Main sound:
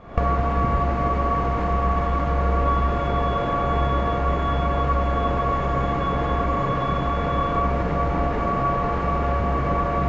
fan